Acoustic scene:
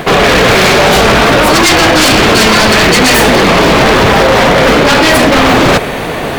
crowded indoor